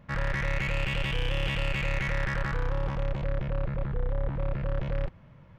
TR LOOP 0406
loop psy psy-trance psytrance trance goatrance goa-trance goa
goa, goa-trance, goatrance, loop, psy, psy-trance, psytrance, trance